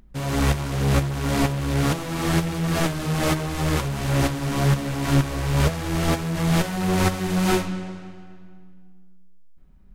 Sidechained synth made in Logic Pro 9. Sorry about that empty space at the end.